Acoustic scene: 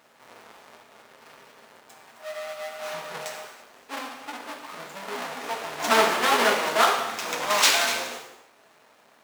elevator